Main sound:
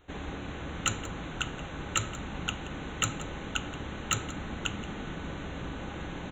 valve